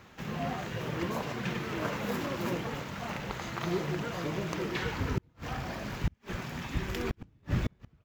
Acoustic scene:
park